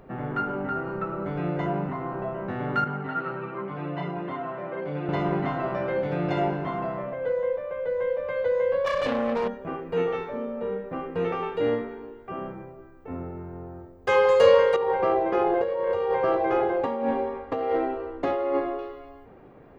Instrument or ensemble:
solo piano